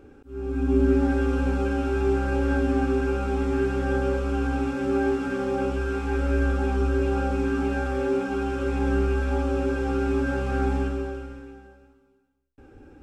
A suspense-moment sound. Recorded with Focusrite Scarlett 2i2 and Sony Sound Forge 10 using Kurzweil SP4-7.
horror, shock, shocked, suspense, tension, terror